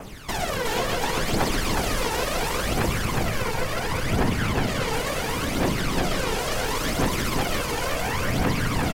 Noise Garden 26
1.This sample is part of the "Noise Garden" sample pack. 2 minutes of pure ambient droning noisescape. Weird random noise effects.
electronic, soundscape